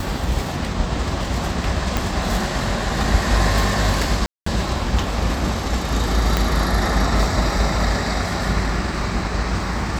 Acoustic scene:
residential area